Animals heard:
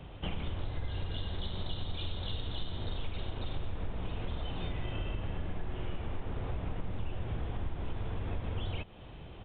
Chestnut-sided Warbler, Ovenbird, Red-eyed Vireo, Wood Thrush